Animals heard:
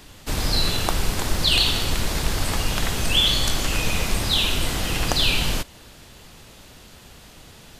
Blue-headed Vireo